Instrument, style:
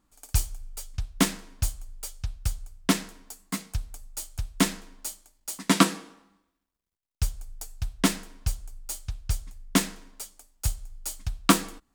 drum kit, hiphop